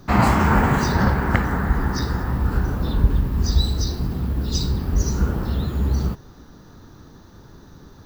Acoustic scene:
residential area